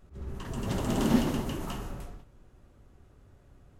automatic elevator door
Automatic-door, campus-upf, close, mechanic, open